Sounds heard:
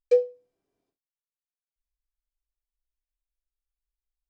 cowbell, bell